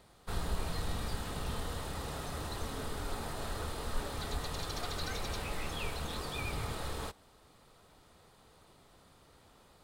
This is the first thunderstorm of the year 2007 in my hometown. I have recorded it by MP3 player.
ambience, field-recording, lightning, rain, rainstorm, storm, thunder, thunderstorm